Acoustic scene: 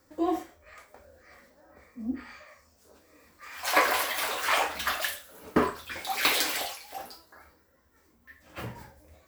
restroom